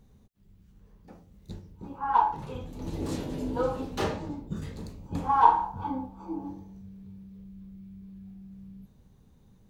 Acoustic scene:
elevator